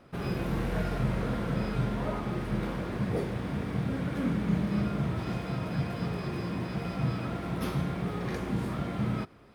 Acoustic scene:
cafe